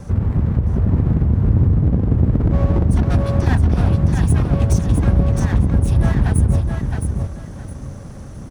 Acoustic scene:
car